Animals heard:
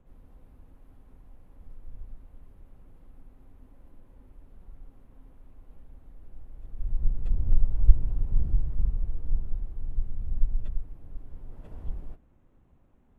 Hawaii Amakihi